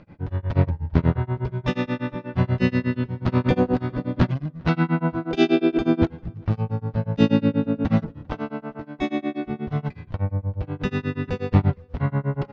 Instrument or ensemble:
acoustic guitar